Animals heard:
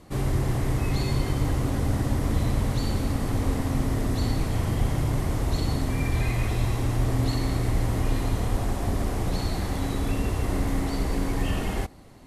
American Robin, Wood Thrush